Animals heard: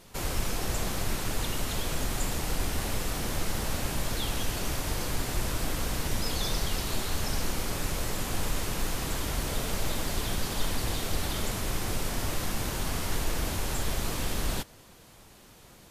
Canada Warbler, Ovenbird